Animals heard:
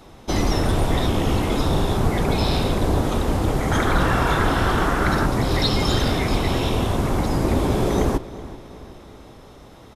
Red-bellied Woodpecker, Red-winged Blackbird